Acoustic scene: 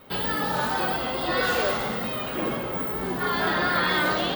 cafe